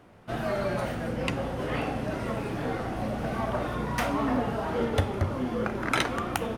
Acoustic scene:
restaurant